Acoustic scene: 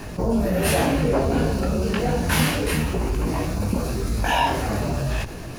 restaurant